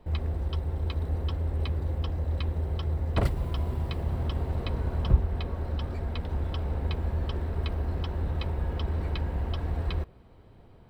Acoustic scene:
car